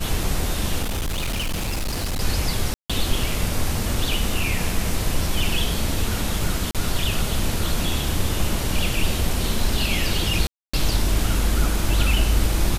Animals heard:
American Crow, Chestnut-sided Warbler, Ovenbird, Red-eyed Vireo, Veery